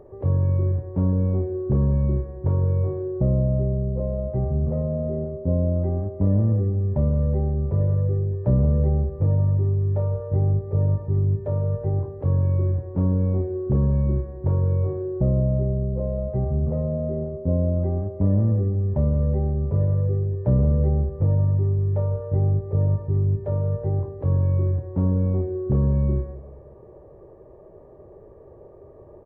Dark loops 012 simple mix 80 bpm version 1
bass, loop, 80bpm, bpm, 80, piano, loops, dark